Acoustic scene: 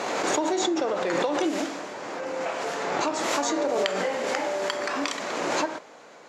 restaurant